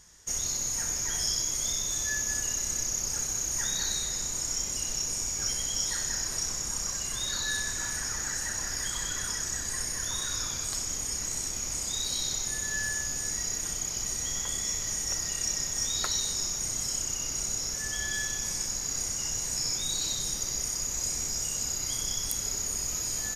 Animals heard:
Barred Forest-Falcon, Black-faced Antthrush, Buff-throated Woodcreeper, Cinereous Tinamou, Piratic Flycatcher, Thrush-like Wren, unidentified bird